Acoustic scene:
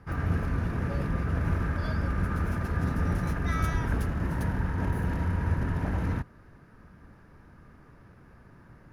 car